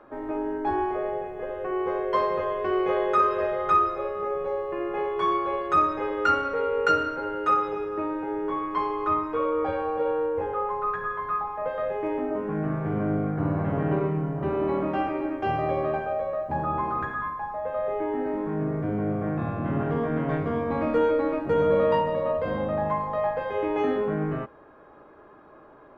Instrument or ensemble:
solo piano